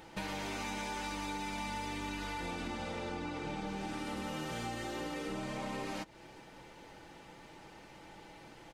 Lil 80s Vibe Pad Synth [114bpm] [G Minor]
synth, pad, synthwave, 80s, free, chords, melody, aesthetic, loop, melodic, musical